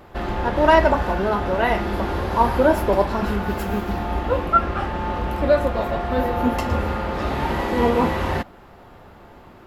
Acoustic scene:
restaurant